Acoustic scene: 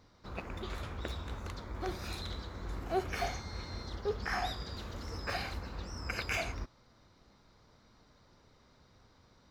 park